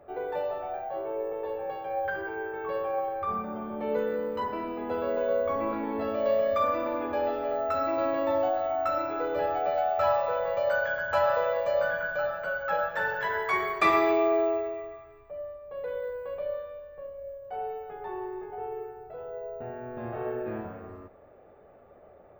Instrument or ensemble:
solo piano